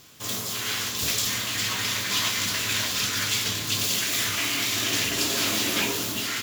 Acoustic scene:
restroom